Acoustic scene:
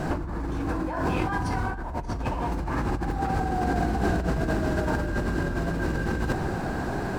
subway